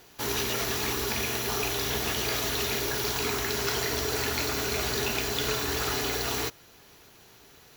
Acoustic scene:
restroom